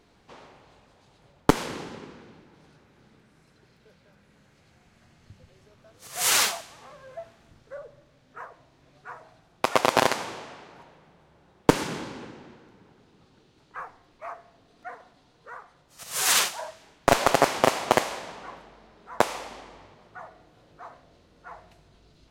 fireworks firecrackers close nice fizzle and pops various with dog barking
close, firecrackers, fireworks, pop, fizzle